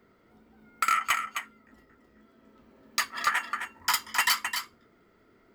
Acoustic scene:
kitchen